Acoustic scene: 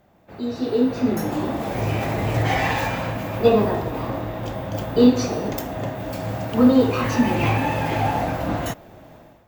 elevator